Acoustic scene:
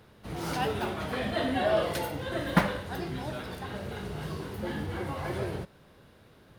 restaurant